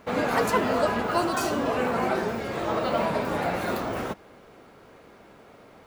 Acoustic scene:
crowded indoor